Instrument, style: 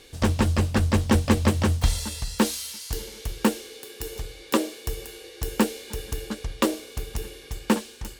drum kit, blues